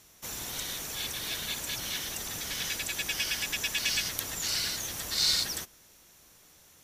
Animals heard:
Egyptian Goose